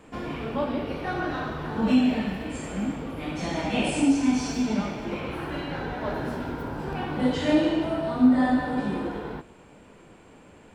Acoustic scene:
subway station